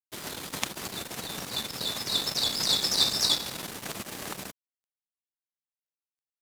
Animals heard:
Ovenbird